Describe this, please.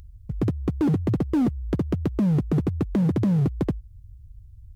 ARP 2600 Nervous Kicks
Samples recorded from an ARP 2600 synth.
More Infos: